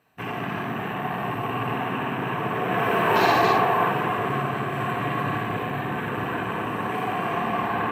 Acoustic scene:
street